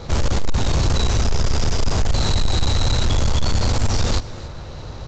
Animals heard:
Winter Wren